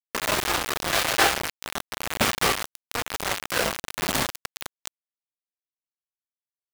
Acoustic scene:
crowded indoor